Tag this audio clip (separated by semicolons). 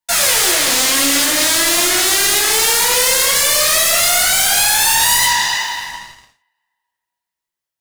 179BPM; Bass; Beat; DnB; Dream; Drum; DrumAndBass; DrumNBass; Drums; dvizion; Fast; Heavy; Lead; Loop; Melodic; Pad; Rythem; Synth; Vocal; Vocals